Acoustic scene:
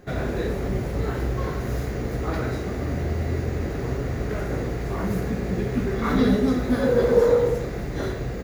crowded indoor